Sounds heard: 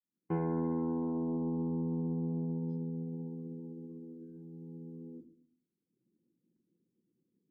acoustic guitar, guitar, plucked string instrument, musical instrument, music